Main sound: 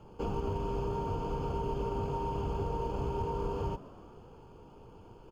slide rail